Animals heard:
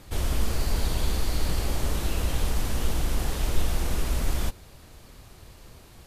Pine Warbler, Red-eyed Vireo